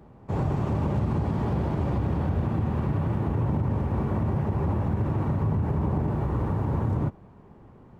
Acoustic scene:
car